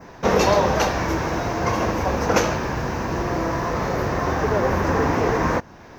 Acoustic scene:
street